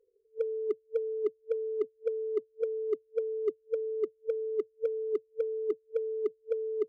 QUIQUEMPOIS Justine 2016 2017 spaceCarBlinker
This is the sound of a space car blinker (can also sound like an alarm). In Audacity I first generated a sound
(Sinusoid, 440 Hz, amplitude: 0,8), then I added a "wahwah" to make it sound like a blinker, then I added a "tempo change" effect to make it more close to the real blinker tempo.
alarm, blinker, car, drive, driving, futurist, space-car, space-car-blinker, vehicle